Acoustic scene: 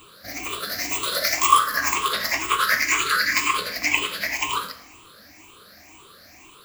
restroom